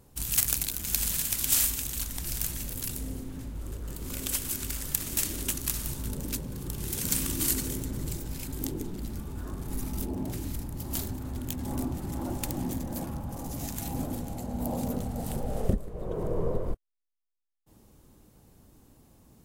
VELD SHRUBS
This is the record of shrubs being moved by hand.